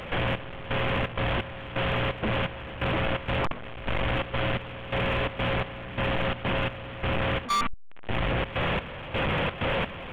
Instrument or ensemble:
electric guitar